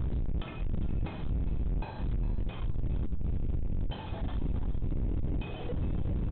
31-pateando-platos
This is a foley of plates clinking it was done by clinking plates, this foley is for a college project.
crash, chaotic, foley, plates, clatter